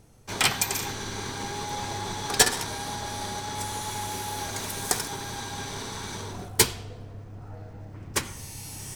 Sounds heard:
coin (dropping), domestic sounds and home sounds